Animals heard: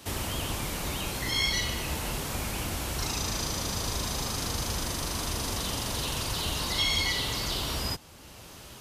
Blue Jay, Ovenbird, Red Squirrel, Scarlet Tanager, White-throated Sparrow